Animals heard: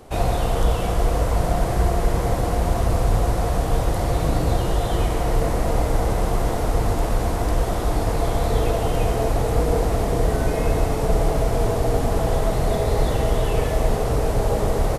Veery